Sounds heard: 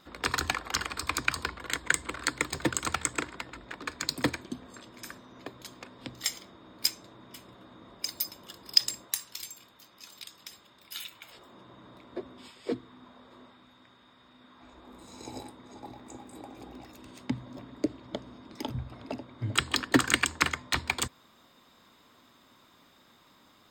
keyboard typing, keychain